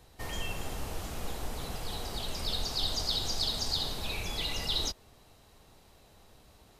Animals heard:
Ovenbird, Wood Thrush